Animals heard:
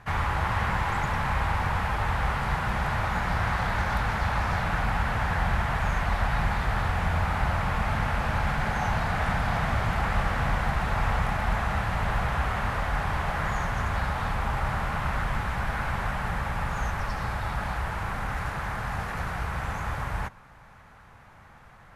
Black-capped Chickadee